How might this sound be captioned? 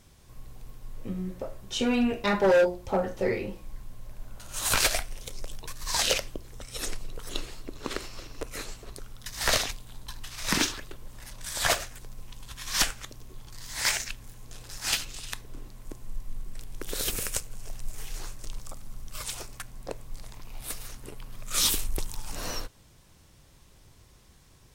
chewing apple
Chewing an apple.
chewing, apple, fruit, eat, bite, crunch, eating